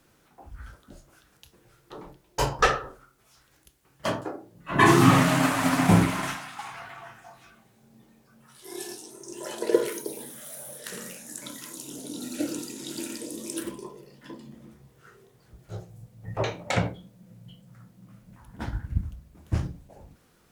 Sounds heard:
door open close, footsteps, running water, toilet flushing